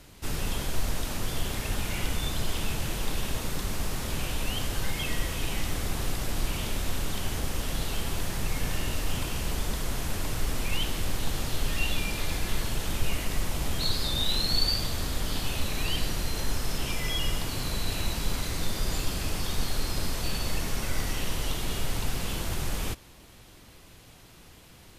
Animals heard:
Eastern Wood pewee, Great Crested Flycatcher, Red-eyed Vireo, Winter Wren, Wood Thrush